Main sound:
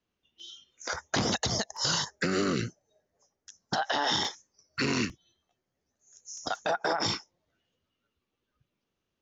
throat clearing